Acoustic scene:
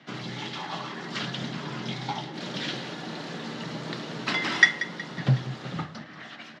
kitchen